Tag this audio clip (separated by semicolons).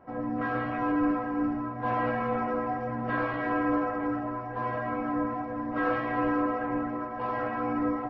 bell; cologne; dom; glocken